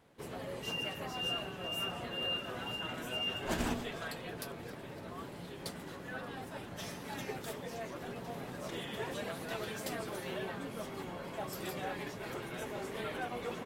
Inside the Madrid subway (Metro).
Very crowded, a couple of stations travelled.
You can hear the recorded announcement over the PA naming the Stations.
Next Stop: Mar De Cristal. Next Stop: Campo De Las Naciones.
(Próxima estación...)
announcement, crowded, madrid, people, spanish, subway, transportation